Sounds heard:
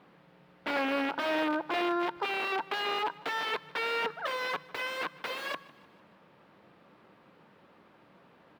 singing, human voice